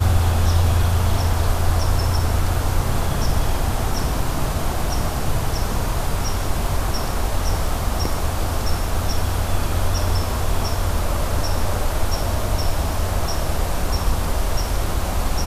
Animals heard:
Blue Jay, Red Squirrel